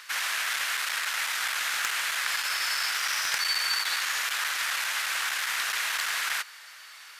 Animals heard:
Black-throated Green Warbler